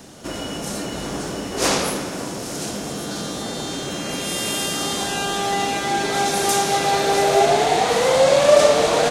20100130.subway.station
Trains arrive and depart from San Bernardo station,in Madrid subway. Olympus LS10 internal mics
field-recording, ambiance, city, train, tube, subway, station